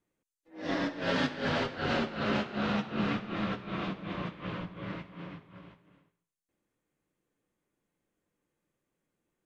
UFO Slowdown
A UFO slows down... A Sci-Fi sound effect. Perfect for app games and film design. Sony PCM-M10 recorder, Sonar X1 software.